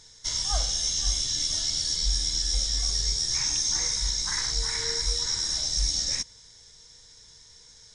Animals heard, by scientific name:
Boana albopunctata, Physalaemus cuvieri